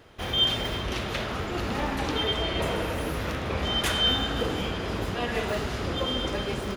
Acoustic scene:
subway station